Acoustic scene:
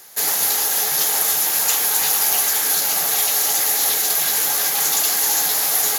restroom